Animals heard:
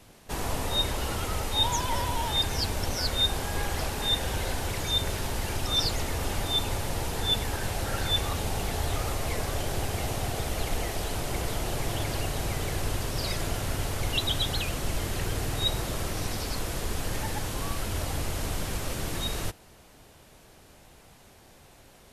Pygmy Batis, Red-backed Scrub-Robin, Red-fronted Prinia